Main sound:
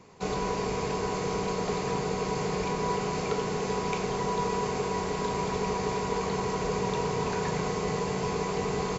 pump